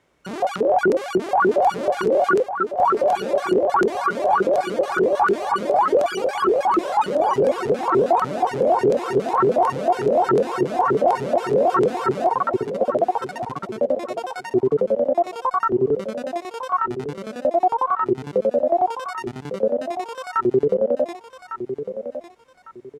The Pacman Variations
Playing around with the Dave Smith Prophet '08 analog synth, Michael Vultoo and I ran into the Pacman arp, and we decided to make some variations on it.
sfx, prophet08, vgm, pacman, pac, retro, analogue, computer, gaming, 8-bit, vintage, analog, synthesizer, arp, blip, bleep, arcade, game, dave-smith-instruments